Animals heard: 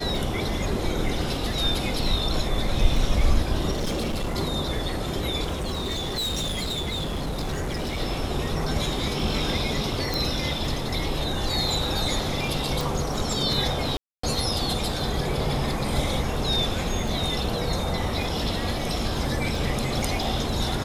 unidentified bird